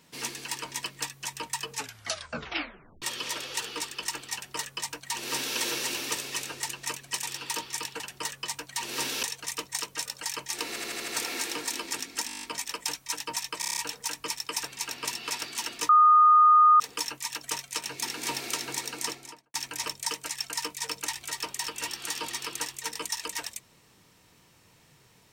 20090405.tictac.breathing.mix
mixed several of my clock tictac sounds to get an effect of ... going crazy, I guess.
machine, tac